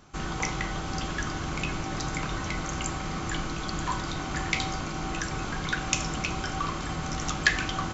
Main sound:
pump